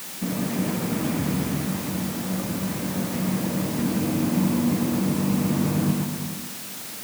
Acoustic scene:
bus